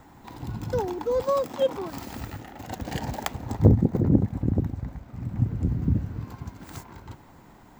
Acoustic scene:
park